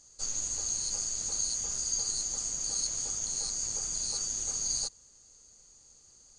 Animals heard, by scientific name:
Boana faber